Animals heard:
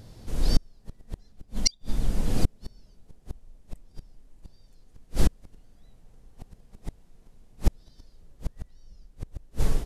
Hawaii Amakihi